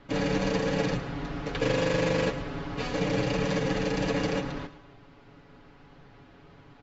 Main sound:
slide rail